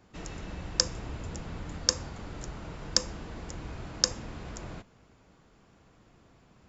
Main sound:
valve